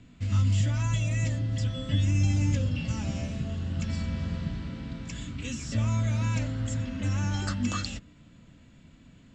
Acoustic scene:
car